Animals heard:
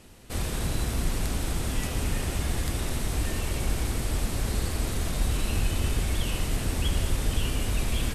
Scarlet Tanager